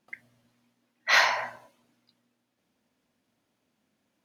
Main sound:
sigh